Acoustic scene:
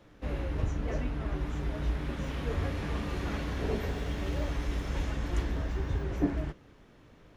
bus